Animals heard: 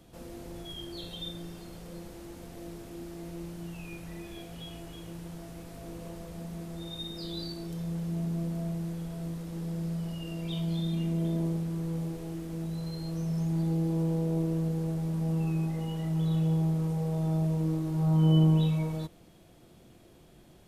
Hermit Thrush